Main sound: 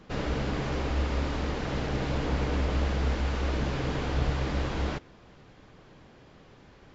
fan